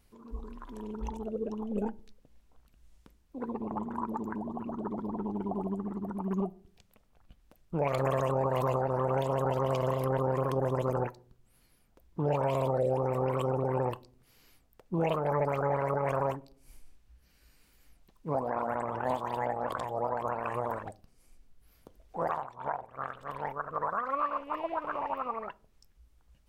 Several gargles I did before recording a voiceover. As usual, I uploaded them in case is useful for anyone.